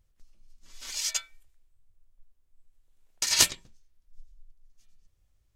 metal sign on metal stand
putting a metal streetsign into its stand
stand, sign, metal